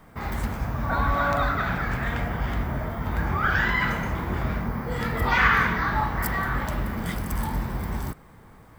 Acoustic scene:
residential area